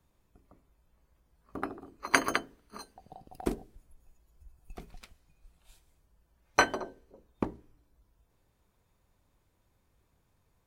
Ceramic and Glassware Set Down
A ceramic plate, and glass cup set down, on a table
set-down, dinner, eating, dish, cup, dishes, plate, porcelain, kitchen, clank, plates, cups, ceramic